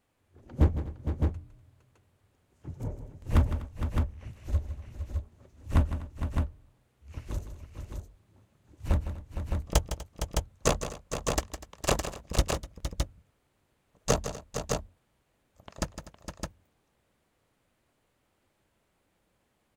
Gear shifts and other noises - Toyota Verso Interior
Recording of gear shifting in a stationery Toyota Verso (manual transmission)
Also some of the buttons on the console, turn-signal/indicator and hazard/emergency lights.
Recorded with the internal mics on a Tascam DR-07 and very slightly cleaned up in iZotope RX.
Button, Click, Emergency, Gear, Hazard, Indicator, Interior, Shift, Signal, turn, Vehicle